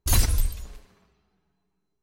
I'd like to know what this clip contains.
Energy/magic shot
Here is a magical/energy shot sounds i made. Enjoy and please drop a link if you use it anywhere, i would love to check it out!
ability, charge, energy, firing, magic, shot, weapon